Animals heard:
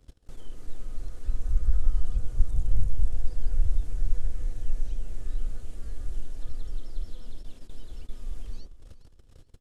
Hawaii Amakihi